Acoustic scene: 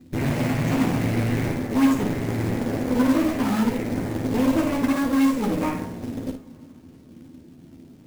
subway station